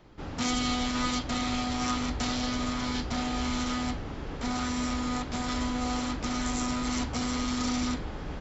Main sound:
slide rail